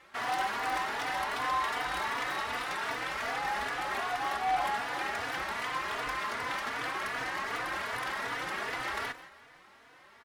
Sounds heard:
applause, cheering, human group actions